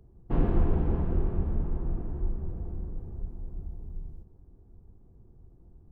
Horror Cinema 5 2014
A simple impact sound created by putting my hand held recorder into an empty drying machine and slamming the dryer door. It was then given some basic audio effects mainly consisting of EQ and reverb.
Cinematic, Impact, Percussion, Ambient, Hit, Horror, Atmosphere, Film